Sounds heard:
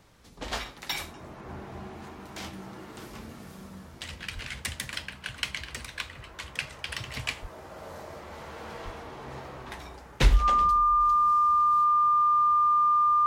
keyboard typing, window open close